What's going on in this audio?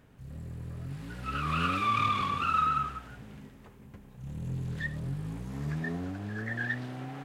Henkilöauto, jarrutuksia, jarrutus / A car braking, screechy brakings on asphalt, Saab Gli, a 1984 model
Saab 900 Gli, vm 1984. Kirskuvia jarrutuksia asfaltilla.
Paikka/Place: Suomi / Finland / Vihti
Aika/Date: 06.03.1984
Auto, Autoilu, Autot, Brakes, Cars, Field-Recording, Finland, Finnish-Broadcasting-Company, Jarrut, Motoring, Soundfx, Suomi, Tehosteet, Yle, Yleisradio